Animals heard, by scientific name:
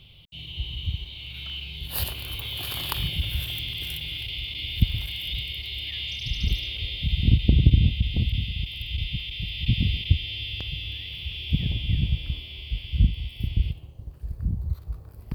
Diceroprocta grossa